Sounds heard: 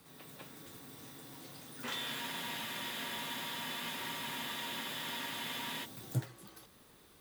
coffee machine, running water, window open close